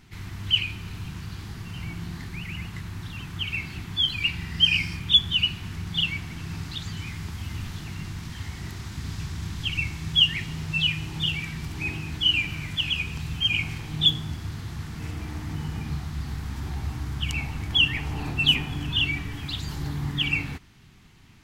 Bird Calls in Backyard
this is a recording of a midwest backyard focusing on bird calls.
birdcalls, midwest, nature